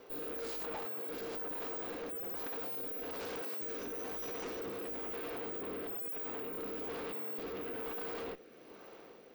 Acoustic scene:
bus